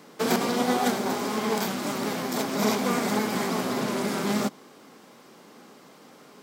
bees - a lot of them
The entrance hole of our bee hive. Quite busy bees, collecting pollen, at this special moment from the balsam near the fish ponds.
Set the Zoom H2 in front in 360° mode.
bee, beeflight, beehive, bees, buzz, buzzing, flight, fly, insect, naute